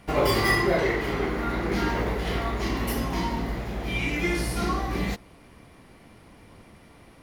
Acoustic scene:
cafe